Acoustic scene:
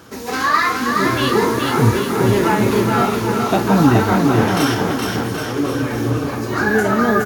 restaurant